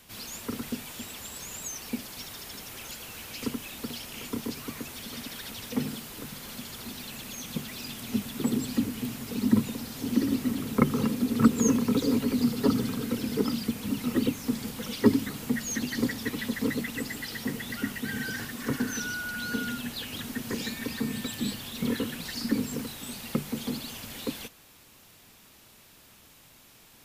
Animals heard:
Red-cheeked Cordonbleu, White-browed Coucal